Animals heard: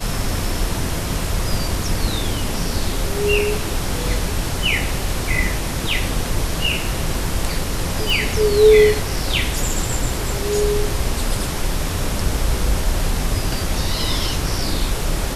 Rufous-collared Sparrow, Streaked Saltator, White-tipped Dove